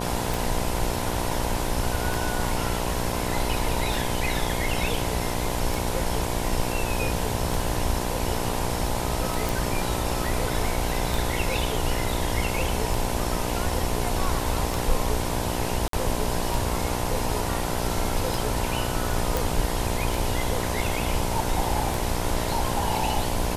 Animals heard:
Red-eyed Dove